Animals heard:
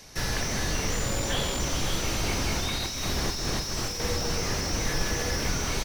Blue-gray Saltator, Little Tinamou, Piratic Flycatcher, Undulated Tinamou, White-winged Becard